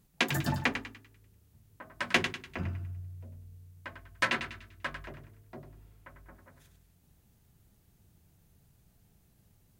various mysterious noises made with wire iron pieces. Sennheiser MKH60 + MKH30 into Shure FP24, PCM M10 recorder